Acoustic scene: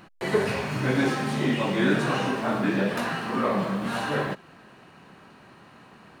crowded indoor